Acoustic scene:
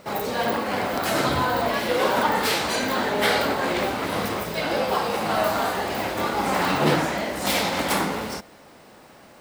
cafe